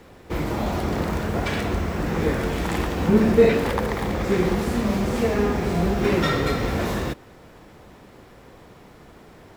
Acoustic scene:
crowded indoor